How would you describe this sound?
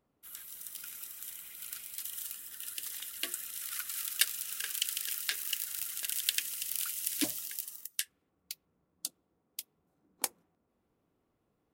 Rewinding Reel to Reel Tape Machine
This is a recording of an old reel to reel tape machine rewinding.
Equipment:
Midside setup 2x Schoeps CMC 5U with Schoeps MK4 & MK8 capsules
Sound Devices 744T
analog, lo-fi, noise, old, reel, rewind, tape, vintage